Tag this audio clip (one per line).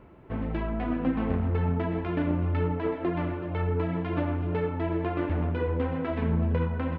bass
electro
synth